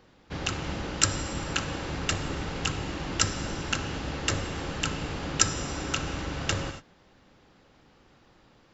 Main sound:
valve